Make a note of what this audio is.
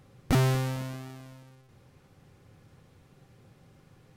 A PWM lead with a noisy attack. Programmed using GoatTracker, rendered using SIDPLAY2.
thanks for listening to this sound, number 201647
attack, c-64, c64, chip, chiptune, demo, keygen, lead, pwm, sid, synth, vgm, video-game